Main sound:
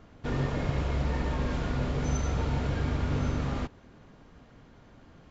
fan